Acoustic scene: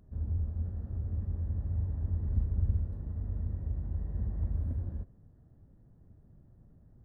car